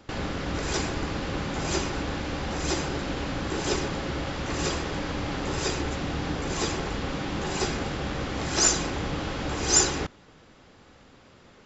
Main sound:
slide rail